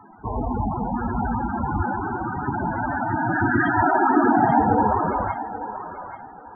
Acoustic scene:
street